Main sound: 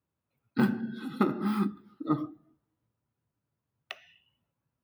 sigh